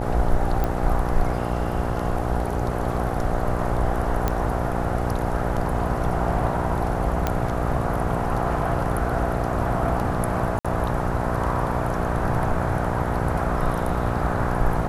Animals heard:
Red-winged Blackbird